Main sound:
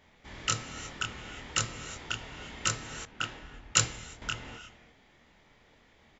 valve